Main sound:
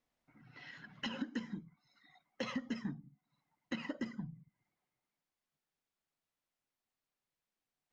cough